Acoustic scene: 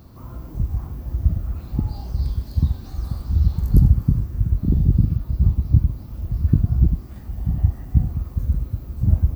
residential area